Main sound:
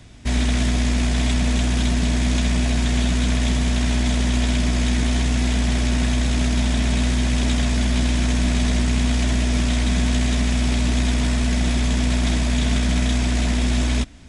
truck